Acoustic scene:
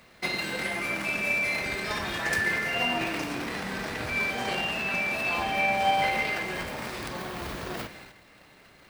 subway station